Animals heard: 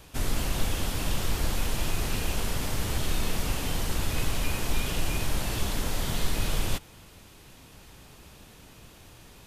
Ovenbird, Red-eyed Vireo, Tufted Titmouse